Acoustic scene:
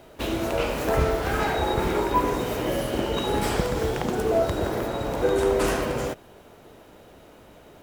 subway station